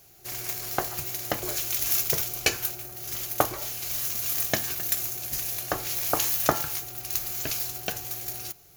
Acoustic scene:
kitchen